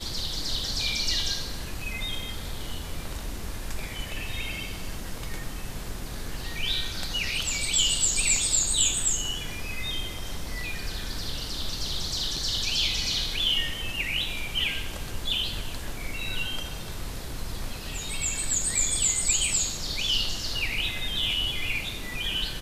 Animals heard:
Black-and-white Warbler, Ovenbird, Scarlet Tanager, Wood Thrush